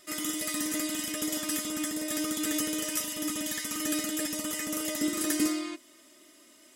sant-roll-D#4
recordings of an indian santoor, especially rolls plaid on single notes; pitch is indicated in file name, recorded using multiple K&K; contact microphones
acoustic, percussion, santoor